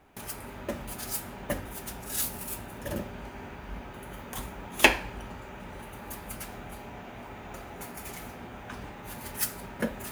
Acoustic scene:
kitchen